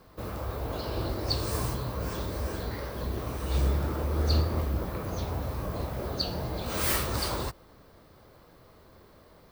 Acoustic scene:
park